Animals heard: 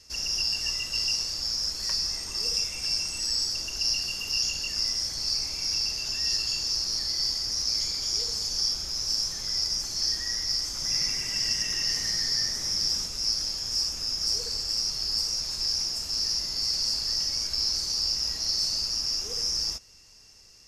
Amazonian Motmot, Black-faced Antthrush, Hauxwell's Thrush